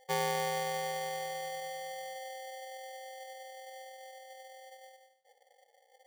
Single note played on an acoustic guitar from bottom E to the next octave E